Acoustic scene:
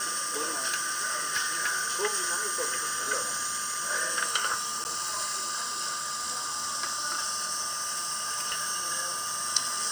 restaurant